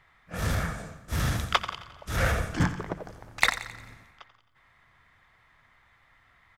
One of the "Bull" sounds I used in one play in my theatre.